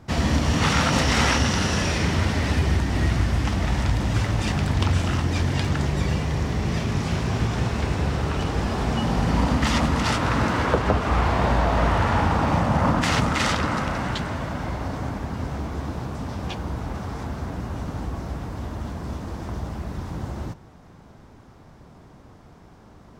Upper East Side Intersection
Shot a timelapse at this location and captured this ambient sound with my phone to add some depth to my timelapse.